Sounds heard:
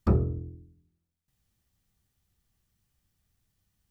bowed string instrument, musical instrument, music